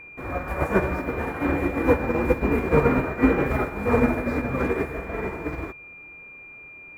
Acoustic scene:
crowded indoor